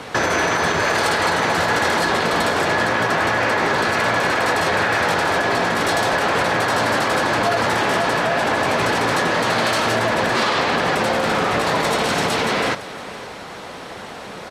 Recorded on Marantz PMD661 with Rode NTG-2.
The sound of an industrial lift on a building site. The door clangs shut and then the lift moves away downwards.
industrial, metal, lift, construction, clang, door, field-recording, building, machine, chains, mechanical